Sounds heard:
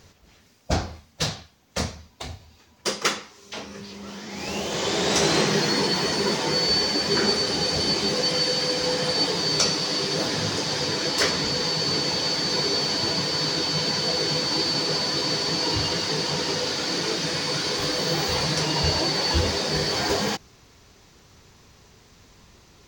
phone ringing, vacuum cleaner